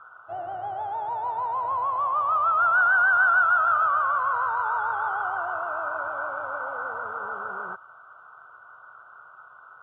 ghostly horror haunted scary creepy ambient sound, good to use for Halloween event